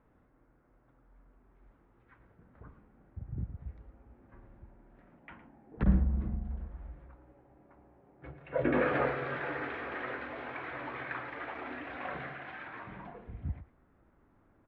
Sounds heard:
door open close, toilet flushing